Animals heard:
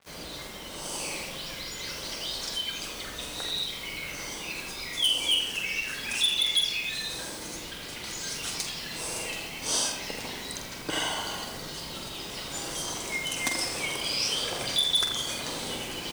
Apapane, Hawaii Amakihi, Iiwi